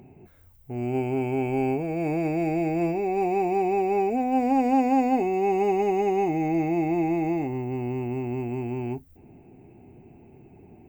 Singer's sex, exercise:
male, arpeggios